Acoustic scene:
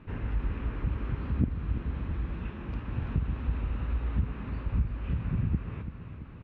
street